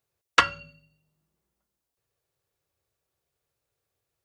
Metallic clang. Created by banging a baking pan with a bass drum mallet of several different materials, then layered.
foley, metal, hit, clang